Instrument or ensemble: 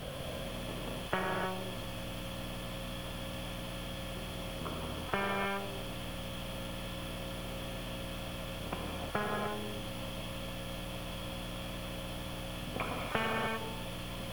electric guitar